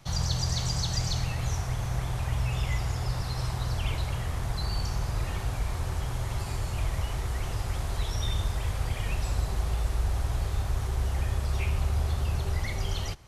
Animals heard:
Gray Catbird, Northern Cardinal, Ovenbird, Yellow Warbler